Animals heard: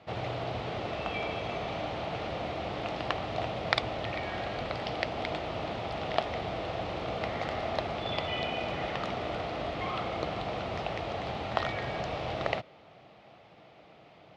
Red-bellied Woodpecker, Wood Thrush